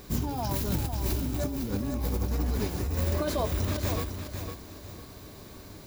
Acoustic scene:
car